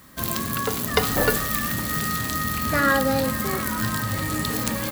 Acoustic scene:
restaurant